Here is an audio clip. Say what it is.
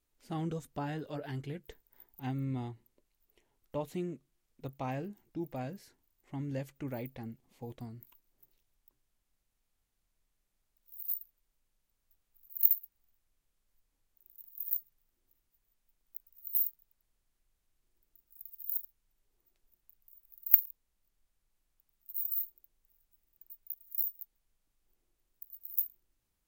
Payal Anklet Jewelery
Some jewellery sounds
Anklet, Jewellery, Payal